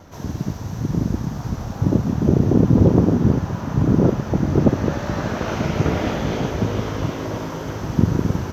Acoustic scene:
street